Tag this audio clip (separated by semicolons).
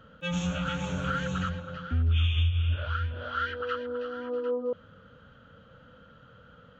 Cold; Wondering; Important